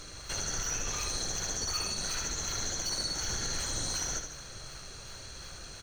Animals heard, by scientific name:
Boana albomarginata